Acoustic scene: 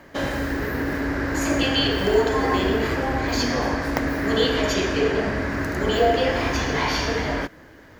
subway station